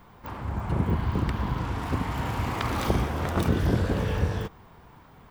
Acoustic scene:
street